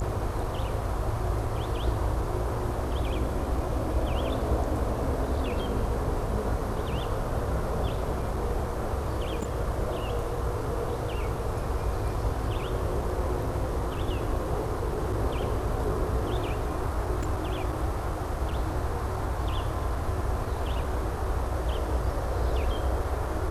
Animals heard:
Red-eyed Vireo